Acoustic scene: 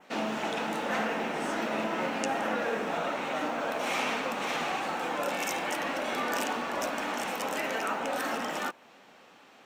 cafe